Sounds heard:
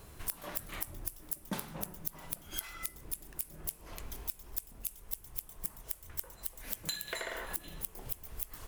scissors, domestic sounds and home sounds